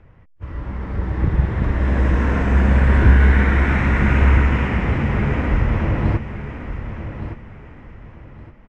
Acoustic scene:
street